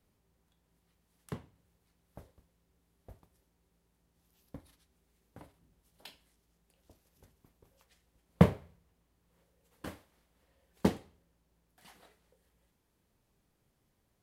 Hits on stuffed animals, recorded with a Zoom H2N